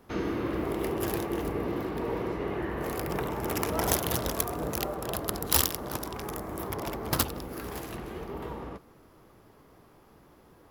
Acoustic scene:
subway station